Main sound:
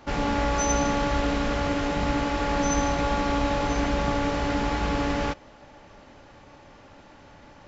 fan